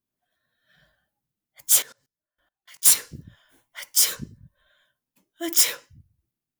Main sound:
sneeze